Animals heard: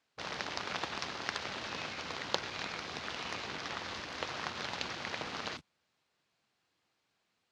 American Robin